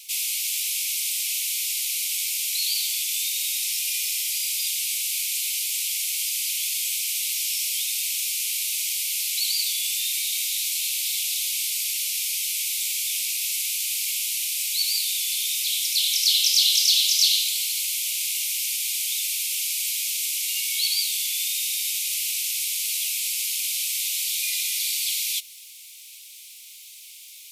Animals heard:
Black-throated Green Warbler, Eastern Wood pewee, Ovenbird, Wood Thrush